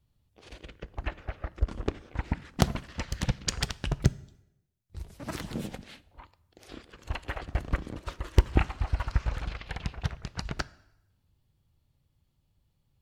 phone book fast filpping
Flipping through a phone book.
Recorded with H5 Zoom with NTG-3 mic.
flipping, pages, phone